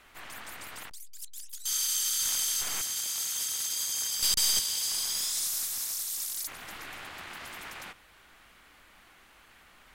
a drone breaking through a squeaky wavering panning frontline; done in Native Instruments Reaktor and Adobe Audition